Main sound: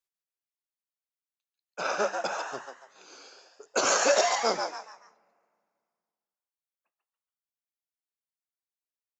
cough